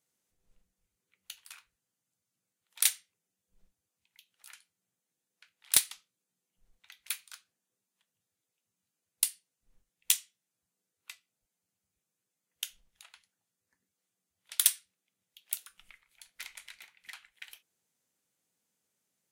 revolver clicks 03
Random revolver clicks from a Colt 45 and a Colt Navy replica.